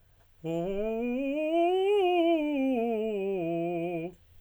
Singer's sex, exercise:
male, scales